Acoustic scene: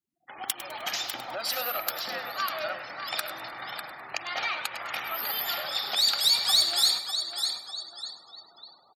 park